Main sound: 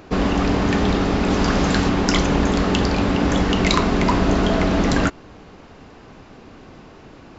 pump